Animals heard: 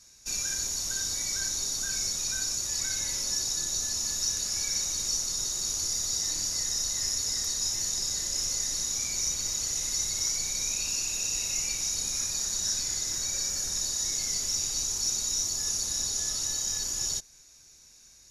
Amazonian Trogon, Black-faced Antthrush, Goeldi's Antbird, Gray-fronted Dove, Hauxwell's Thrush, Plain-winged Antshrike, Spot-winged Antshrike, Striped Woodcreeper, unidentified bird